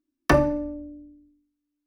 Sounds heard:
bowed string instrument, musical instrument, music